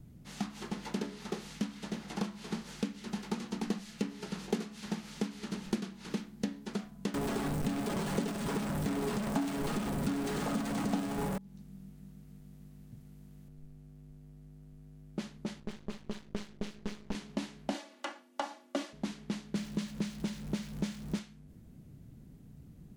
Sound of vintage Lefima metal Snare with metal brushes and wood-tip sticks. Equipped with Remo Legacy LA on top and Remo Ambassador Weather King on bottom side. Sorry for the 50Hz-hum!